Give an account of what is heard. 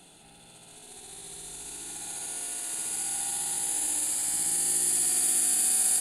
Metal Ghost
A sound I made by stretching and reversing vocals.
Metal, Ghost, Spirit, Mechanic